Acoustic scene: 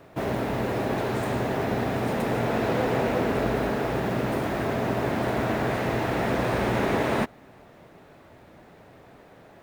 subway station